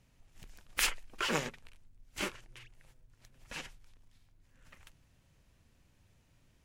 Female nose blow
A woman blow her nose.Una mujer se suena la nariz.
Blow, Cartoon, Comedy, Comical, Female, Human, Nose, Woman